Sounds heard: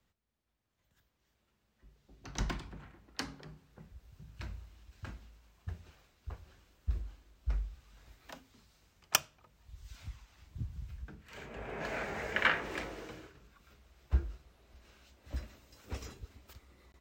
door open close, footsteps, light switch